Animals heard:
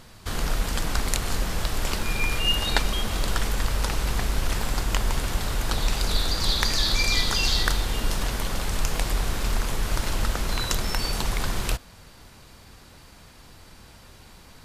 Hermit Thrush, Ovenbird